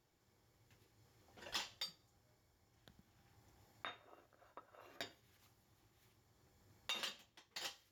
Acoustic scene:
kitchen